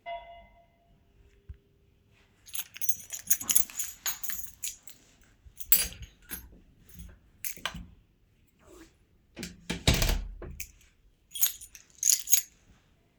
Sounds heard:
bell ringing, door open close, keychain